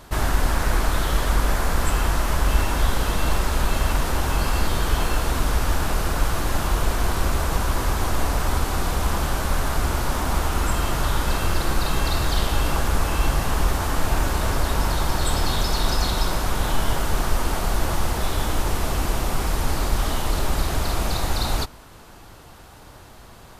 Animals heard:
Ovenbird, Red-breasted Nuthatch, Red-eyed Vireo